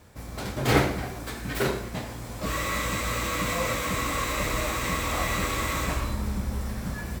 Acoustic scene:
cafe